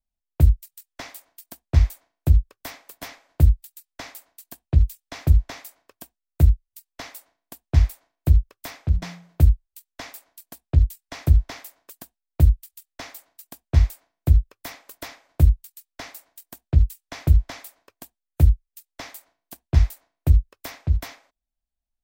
Contact Drum Loop
a drum loop I made for my new song. 80-bpm.
lo-fi, drum, drum-loop, hip-hop, drums, percussion-loop, beat, percussion